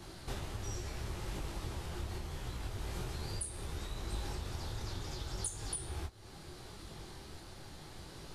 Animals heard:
Eastern Wood-Pewee, Ovenbird